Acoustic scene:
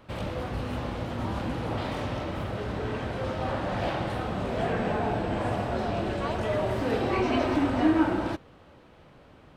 crowded indoor